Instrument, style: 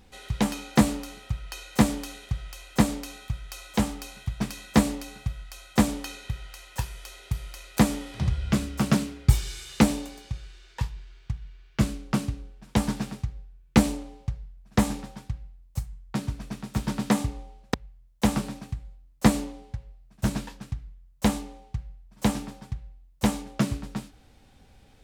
drum kit, dance